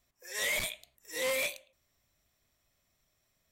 Somebody got sick and vomits.